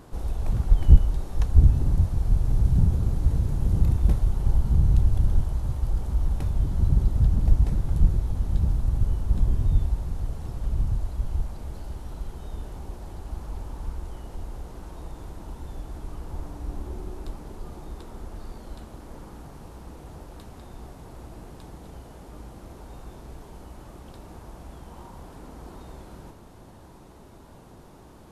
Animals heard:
Blue Jay, Red-winged Blackbird